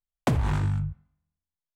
My newest Kick. This time its a "reversed bass" Kick even if the bass sound is made with a synth rather than a reversed kick.
There is a versin without reverb in this package too!